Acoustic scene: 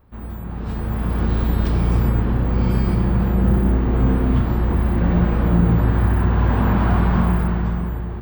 bus